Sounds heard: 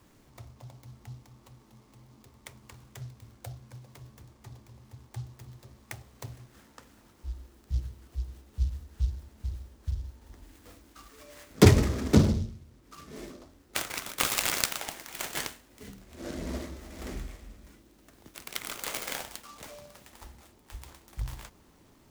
footsteps, keyboard typing, phone ringing, wardrobe drawer open close